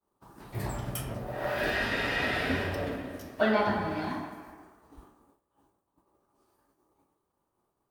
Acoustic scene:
elevator